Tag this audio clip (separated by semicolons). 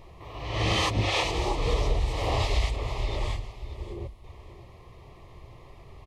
diizzy; turn; UPF-CS14; campus-upf